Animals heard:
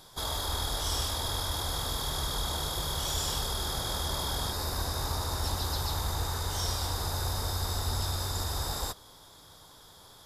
American Goldfinch, Gray Catbird